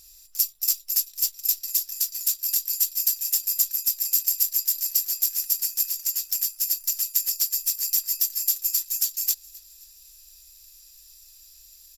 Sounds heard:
tambourine, percussion, musical instrument, music